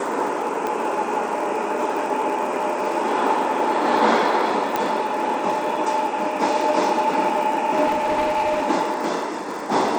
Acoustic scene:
subway station